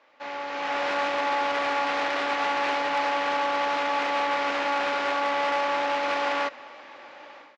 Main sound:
fan